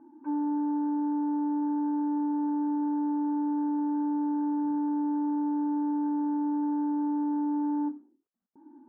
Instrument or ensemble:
renaissance organ